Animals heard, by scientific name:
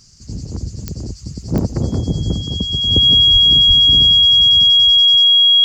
Lyristes plebejus